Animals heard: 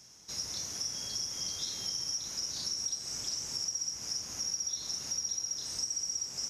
Amazonian Grosbeak, Hauxwell's Thrush